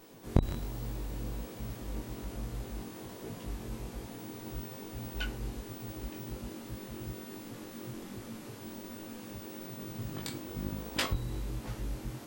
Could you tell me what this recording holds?
TV - Turned on and off
Television turned on and off
Turned, TV, off